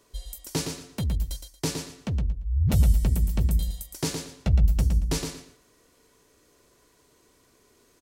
Dew Void DubStep 138bpm
138bpm Dubstep main beat, programed using reason, redrum and NN-19, Hits Taken From various Collected Sample Packs and cuts